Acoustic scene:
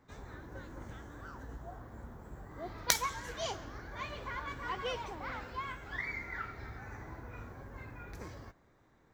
park